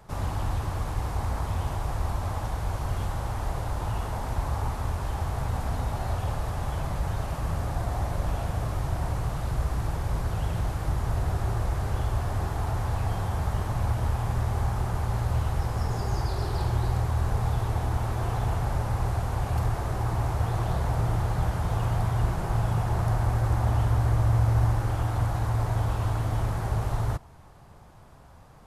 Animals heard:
Yellow Warbler